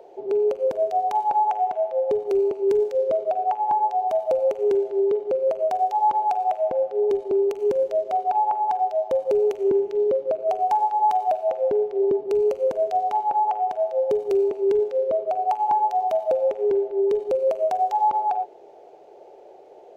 Ascending and descending frequencies 05 - Reverb
Created using Audacity
200ms intervals